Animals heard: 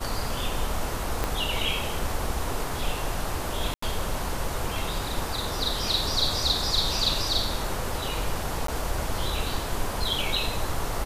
Ovenbird, Red-eyed Vireo